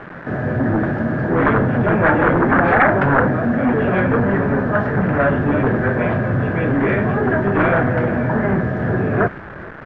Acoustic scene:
crowded indoor